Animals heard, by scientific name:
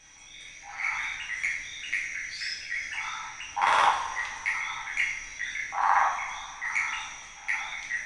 Dendropsophus minutus, Leptodactylus podicipinus, Phyllomedusa sauvagii, Pithecopus azureus